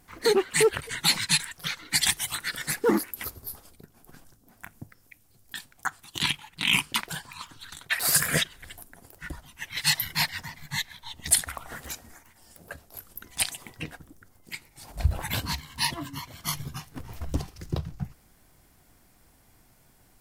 Two puppies playing, recorded close with a Tascam DR-40
yelp, whimper, puppy